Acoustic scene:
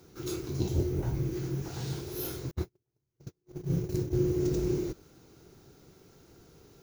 elevator